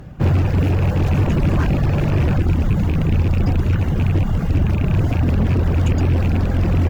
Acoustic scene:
car